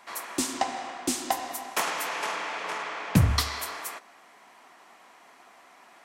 Ambient Drum+Perc loop 130bpm
An Ambient style Drum loop created by myself for a Chillout track. Has a slightly overdriven kick drum and a lot of reverb on the percussion.
Ambient, Percussion, Drum, loop, Chill, Dubstep, Chillout